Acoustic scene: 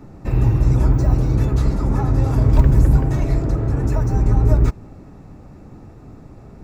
car